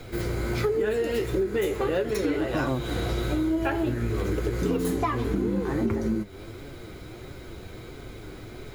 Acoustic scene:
restaurant